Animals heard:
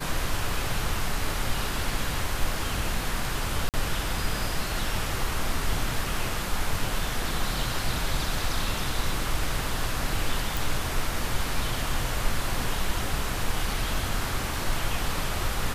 Black-throated Green Warbler, Ovenbird, Red-eyed Vireo